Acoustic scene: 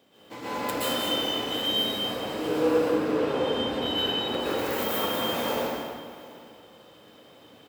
subway station